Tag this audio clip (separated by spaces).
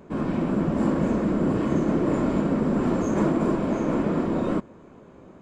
Locomotive Metro Moscow Subway train Transport Transportation Travel underground